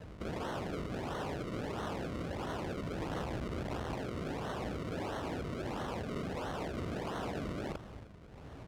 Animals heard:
Eastern Wood-Pewee, Red-eyed Vireo